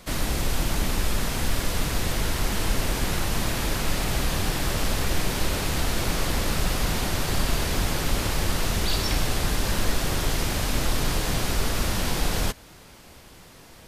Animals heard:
Acadian Flycatcher, Black-throated Green Warbler